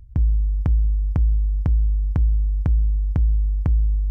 homemade beat loop in live 7 using non sample based synth instrument.
4x4, beat, deep, drum, electronic, house, kick, loop, part, synth, techno